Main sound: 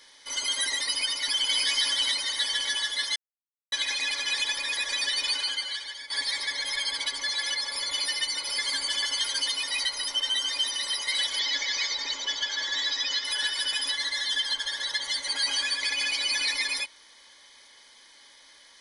violin